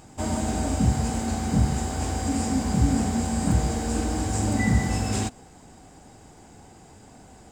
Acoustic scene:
cafe